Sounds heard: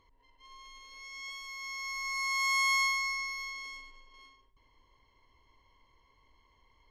bowed string instrument, musical instrument, music